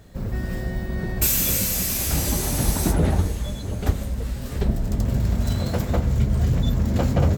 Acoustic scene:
bus